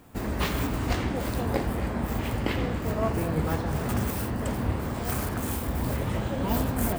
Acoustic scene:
residential area